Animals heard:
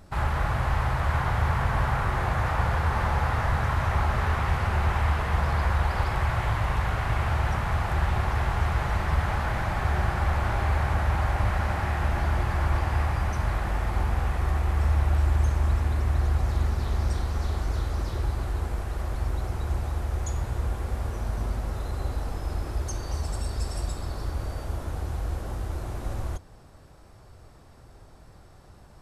Downy Woodpecker, Ovenbird